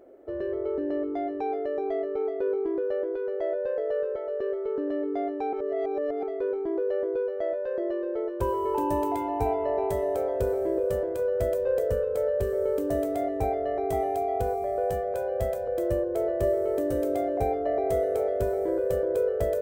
spacesuit tribute
An unfinished electronic musical theme with sci-fi and somewhat funny mood that can be used as a soundtrack or a titles music.